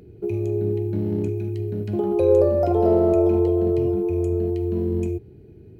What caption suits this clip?
Island tune - short loop
Short loop tune.
background, music, rhythmic, stinger